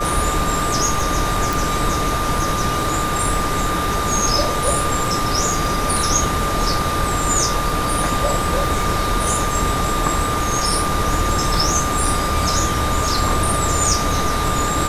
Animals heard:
Steely-vented Hummingbird